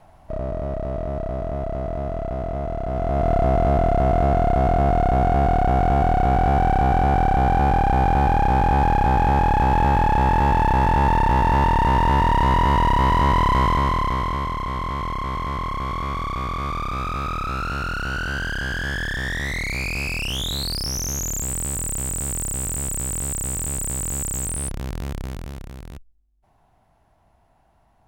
DIY SYNTH DEMO 1
Some clips of my diy analog synth on the build
adsr, analog, components, discrete, electronic, envelope, hardware, homemade, music, synthesizer, vca, vcf, vco